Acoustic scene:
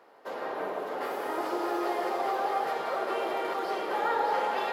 crowded indoor